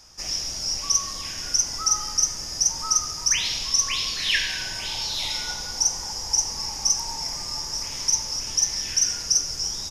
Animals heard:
Black-faced Antthrush, Gray Antbird, Screaming Piha, Yellow-margined Flycatcher